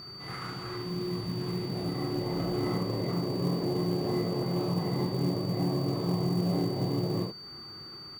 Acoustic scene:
elevator